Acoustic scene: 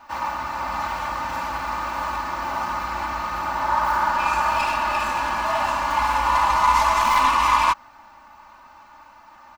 subway station